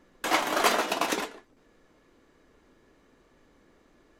aluminum cans rattled in a metal pot